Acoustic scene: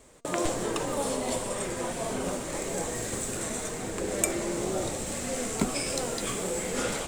restaurant